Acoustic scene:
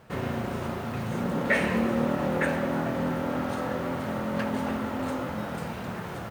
residential area